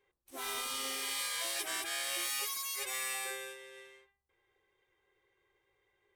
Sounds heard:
harmonica, musical instrument, music